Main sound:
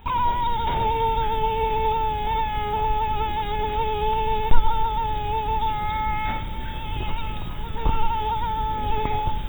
mosquito